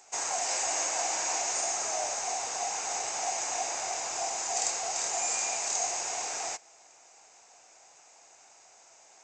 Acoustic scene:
street